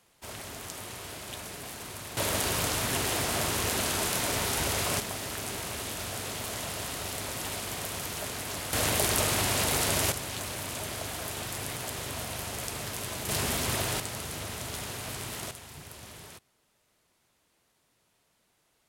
Galician Storm
h4n X/Y
ambience, rain, galiza, thunder, bird, storm, wind